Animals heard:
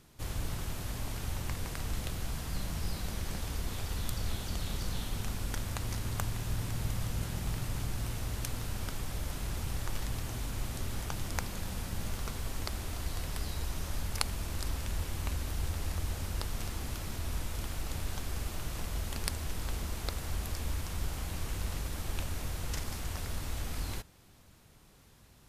Black-throated Blue Warbler, Ovenbird